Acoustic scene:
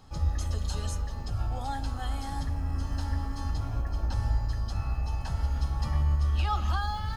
car